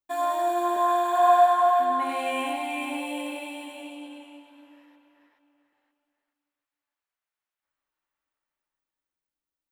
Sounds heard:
female singing, singing, human voice